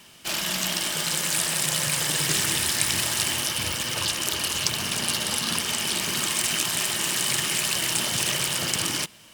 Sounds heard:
sink (filling or washing), water tap and faucet, domestic sounds and home sounds